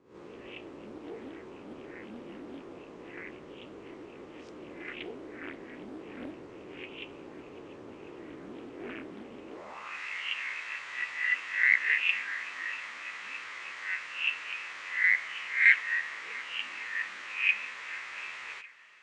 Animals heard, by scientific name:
Boana bischoffi, Leptodactylus latrans, Sphaenorhynchus surdus